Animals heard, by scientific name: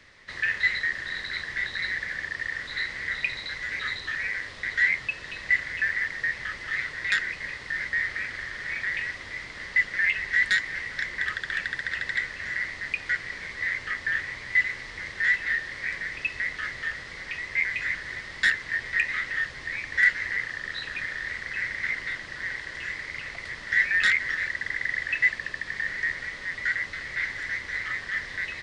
Boana bischoffi, Boana leptolineata, Sphaenorhynchus surdus